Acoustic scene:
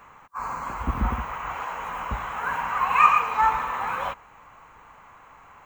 park